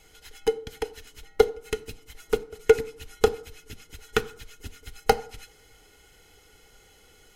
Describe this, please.
Stomping & playing on various pots